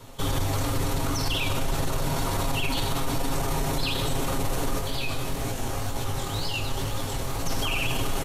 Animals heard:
Eastern Wood pewee, Red-eyed Vireo, Unknown Mammal